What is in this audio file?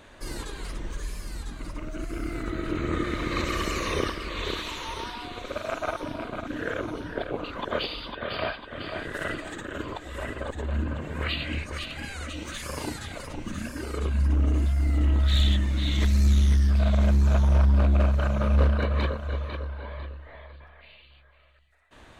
This is an edit, so full credit should go to SoundBible and Adam Webb.